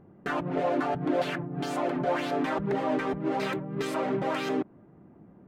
vintage synth 01-01-03 110 bpm
some loop with a vintage synth
synth, vintage, loop